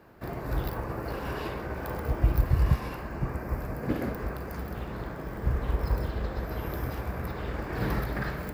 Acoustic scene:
residential area